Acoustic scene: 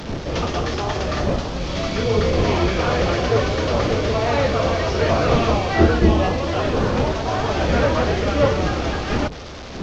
cafe